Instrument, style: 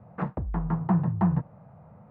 drum kit, afrocuban